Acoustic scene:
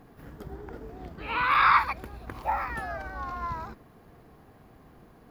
park